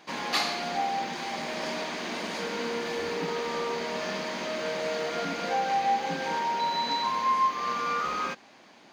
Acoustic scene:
cafe